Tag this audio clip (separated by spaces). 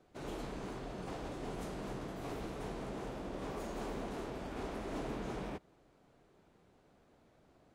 subway Zoom NYC